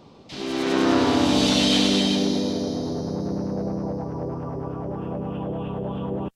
Wobble Slicer C3
Wobble Slicer Pad